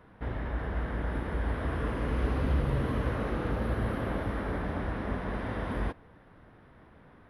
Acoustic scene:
street